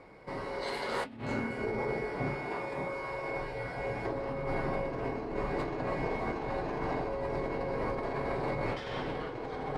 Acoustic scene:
elevator